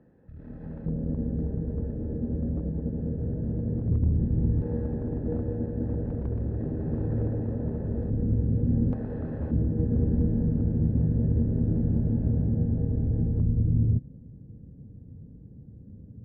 Station Under Soundscape SFX Scary 200731 0025 01
Station Under Soundscape SFX Scary
Recorded Tascam DR-05X
Edited: Adobe + FXs + Mastered
Atmosphere, Cinematic, Dark, Scary, Station